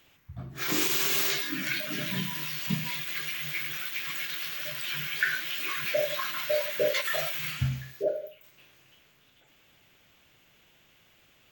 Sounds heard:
running water